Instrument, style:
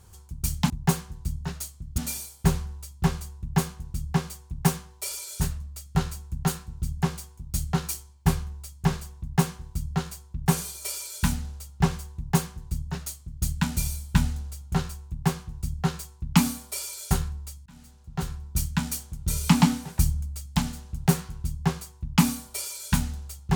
drum kit, neworleans